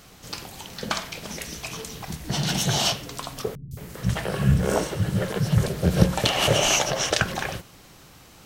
rocco mangia
my dog eating
dog, eat